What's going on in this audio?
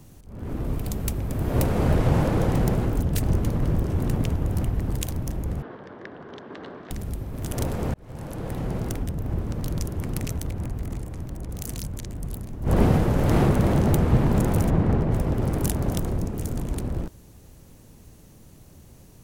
big fire1
fire, flame, flames, fireplace, burn, burning, horror